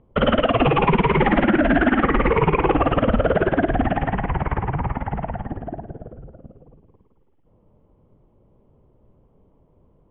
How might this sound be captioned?
CP Moon Buggy
I was just thinking of a hover-scooter, or something like that. Could possibly be used for a number of passing sci-fi vehicles.